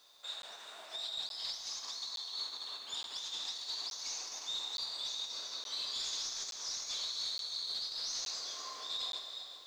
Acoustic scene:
park